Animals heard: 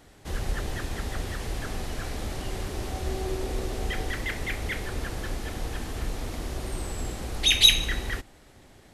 American Robin